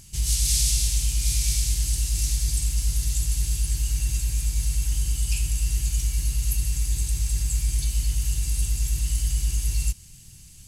refrigerator song
The coolant part of the fridge in my apartment occasionally makes these high-pitched-jingly-water sounds.
field-recording, fridge, noise